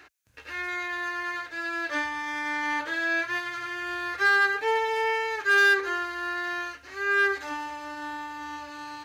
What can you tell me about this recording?
A little melody from violin on D string and reaching the A note.